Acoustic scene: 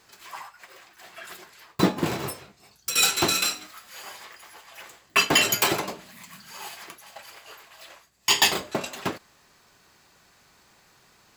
kitchen